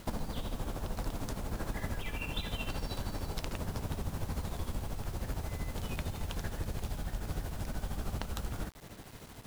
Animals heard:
Blue-headed Vireo, Hermit Thrush, Swainson's Thrush